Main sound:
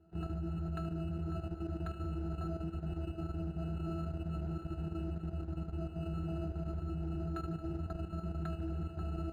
valve